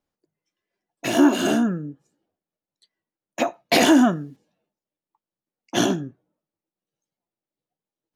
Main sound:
throat clearing